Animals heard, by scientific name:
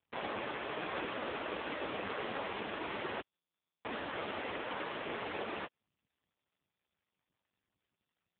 Chorthippus bornhalmi